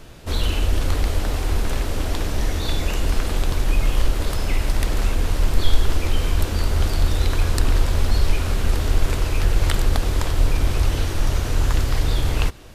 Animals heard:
Northern Parula, Red-eyed Vireo